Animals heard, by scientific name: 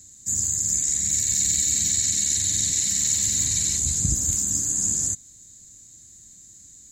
Psaltoda harrisii